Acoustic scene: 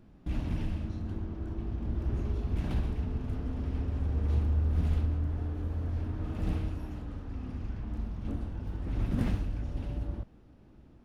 bus